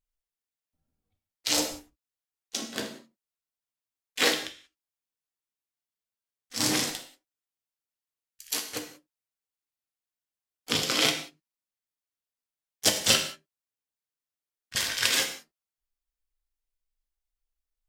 Schritte - Schuhe kratzen auf Steinboden
Shoe soles scratching over stone floor. Moving feet without raising the shoes
steps, shoes, sole, field-recording, stone, floor, scratch